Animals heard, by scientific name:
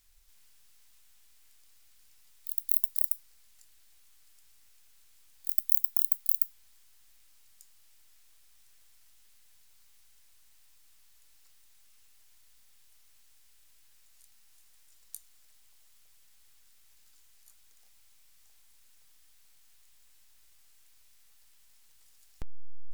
Barbitistes yersini